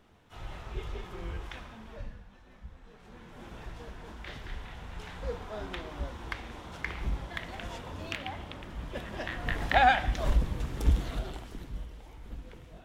A minidisc recording of people playing boules. You can hear voices and the sound of the balls being kicked together. I recorded this in Collobrieres, France.
ambience, field-recording, france, game, noise, voice